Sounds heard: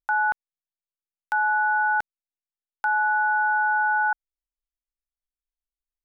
telephone, alarm